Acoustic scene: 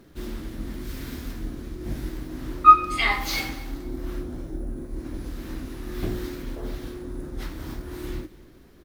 elevator